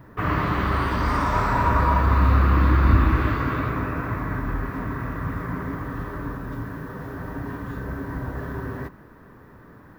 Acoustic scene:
street